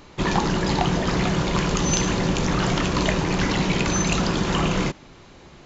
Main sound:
pump